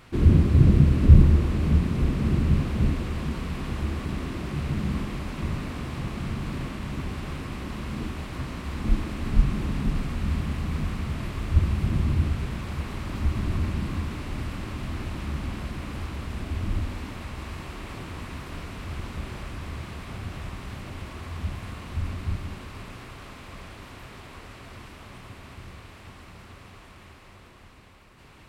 It is night and a storm is approaching the shore, several distant thunders.
distant, Talamanca, coast, thunders, night, wind